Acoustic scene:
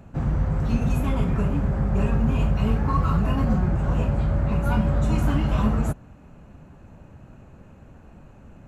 bus